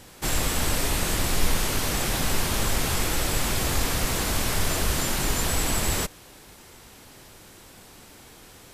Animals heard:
Golden-crowned Kinglet